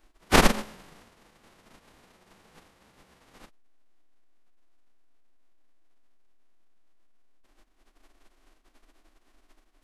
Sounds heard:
thump and thud